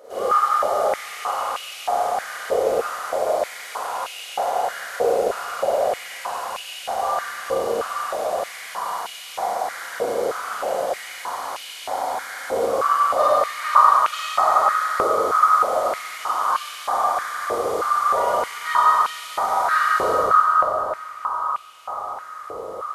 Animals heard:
Canada Goose